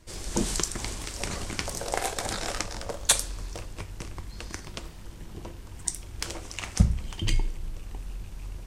Ottakringer beer being opened and producing a massive plopp